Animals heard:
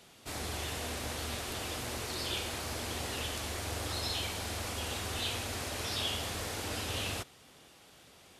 Red-eyed Vireo